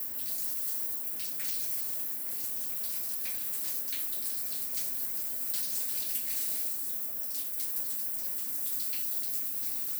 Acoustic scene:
restroom